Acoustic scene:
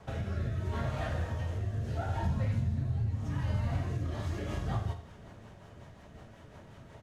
restaurant